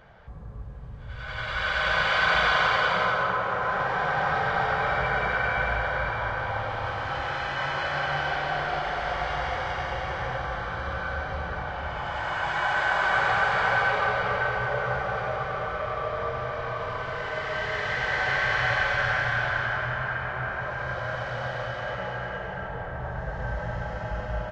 Eerie ambience
This started life as an acoustic guitar riff followed by some slide guitar and bass. The speed and pitch have been changed a couple of times, and the tempo has been messed with too - but none of these in an organised way. I then stretched the whole piece using the Paulstretch effect in Audacity (2.3.3) and selected this section of a much longer piece. A little bit of reverb has been added but not much.
It has quite an effective eerie atmosphere, with the slides adding a nice ghost-like effect. It has a more metallic sheen than I intended and sounds like something more from a videogame than something cinematic.
It would be interesting to see what you can make of it.
Ambience, Ambient, Atmosphere, Creepy, Eerie, Fantasy, Horror, Scary, Sound-Design, Soundscape, Spooky